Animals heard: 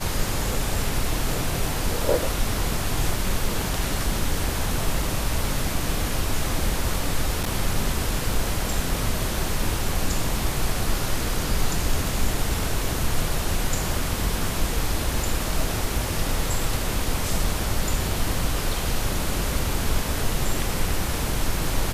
Blackburnian Warbler